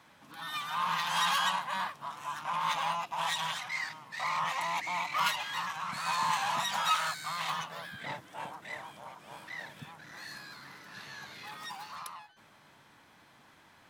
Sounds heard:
fowl, livestock and farm animals and working animals, animal